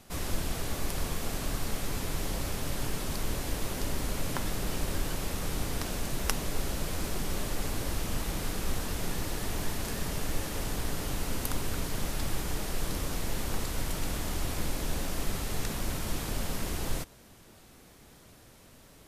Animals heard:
American Crow